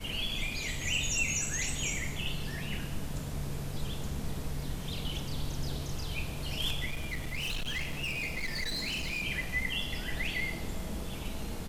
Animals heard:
Black-and-white Warbler, Chestnut-sided Warbler, Eastern Wood pewee, Ovenbird, Red-eyed Vireo, Rose-breasted Grosbeak